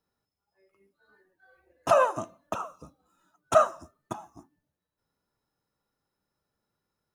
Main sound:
cough